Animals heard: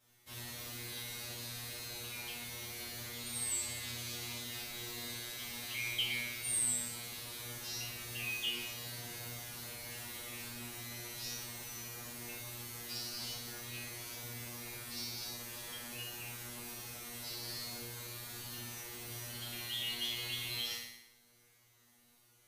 African Paradise-Flycatcher, Common Bulbul